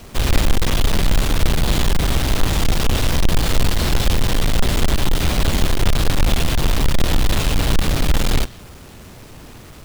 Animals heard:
Black-throated Green Warbler, Golden-crowned Kinglet, Red-eyed Vireo